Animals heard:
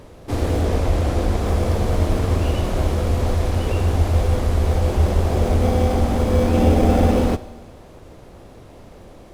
Great Crested Flycatcher